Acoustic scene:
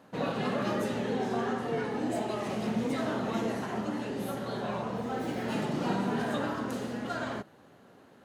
crowded indoor